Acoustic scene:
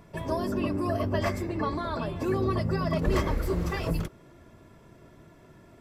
car